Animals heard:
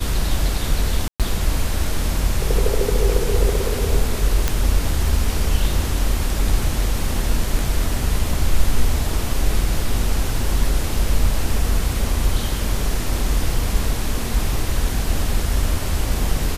Ovenbird, Red-eyed Vireo